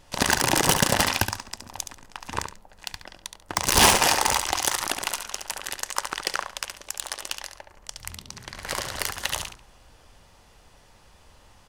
the sound of someone's bones getting chrunch